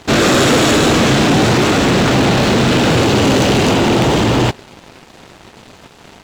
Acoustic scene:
street